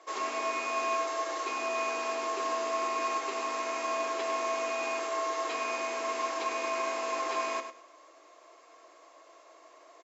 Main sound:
slide rail